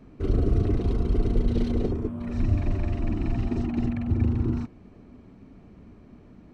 mythological snarling beast
A huge beast threatens humankind.
All done with several tracks of my growling voice (mainly pitched down), a track of me performing overtone singing (a bit amateur I'm afraid) and a track of me playing mouth harp, and a track of feedbak I created with my mic and loudspeakers.
I hope to upload an improved second version with proper overtone signing. Maybe I'll upload an alternative version without the harp and singing.
beast, grunt, snarl, human-voice, epic, growl, enemy, massive, animal, filtered, mythologic